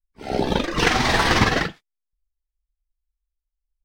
Generic snort
Inspired by the Monster Hunter videogame franchise. Made these sounds in Ableton Live 9. I want to get into sound design for film and games so any feedback would be appreciated.
monster, giant-monster, beast, snort, creature